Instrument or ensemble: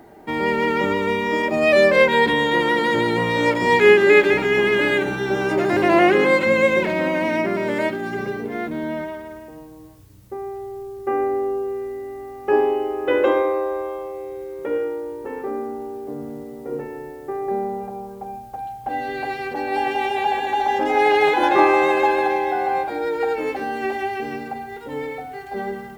accompanied violin